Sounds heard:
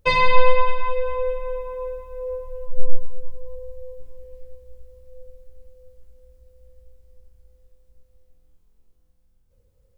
piano, keyboard (musical), musical instrument, music